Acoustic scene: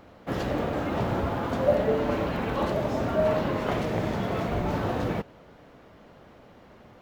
crowded indoor